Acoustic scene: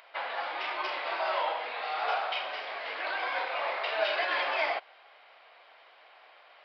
restaurant